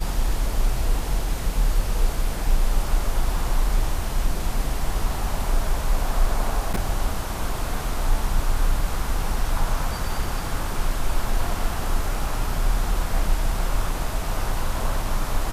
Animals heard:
Black-throated Green Warbler